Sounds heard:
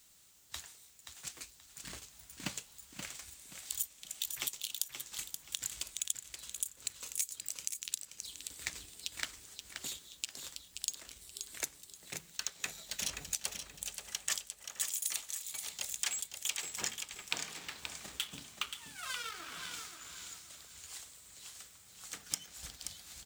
door open close, footsteps, keychain